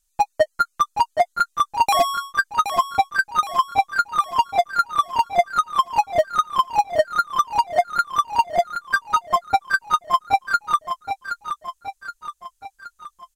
a Mario - style game with jumps, coin, and background music sounds.